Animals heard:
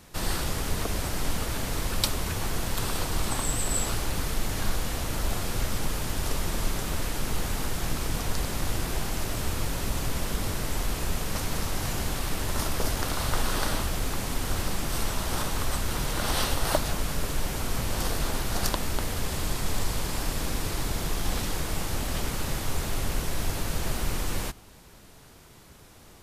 Golden-crowned Kinglet